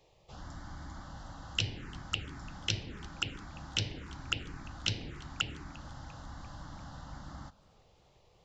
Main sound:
valve